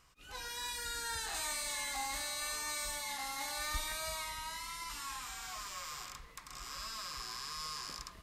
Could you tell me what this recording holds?
A horroble door creak in a large corridor.